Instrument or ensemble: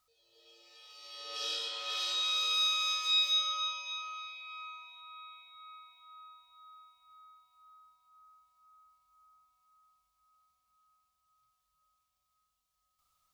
suspended cymbal